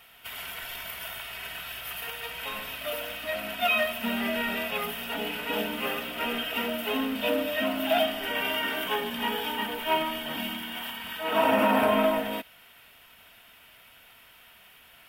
Content warning
This is an old gramophone with a 78rpm vinyl-record. The sounds include the winding-up, the placement of the needle, crackle-noise and other surface sounds of the vinyl, lifted-up needle and the sound of the vinyl record-player stopping.
Recorded in stereo on a Zoom H4 handheld recorder.
warm-vinyl, crackle, vinyl, surface-noise, gramophone, record, gramophone-noise, hiss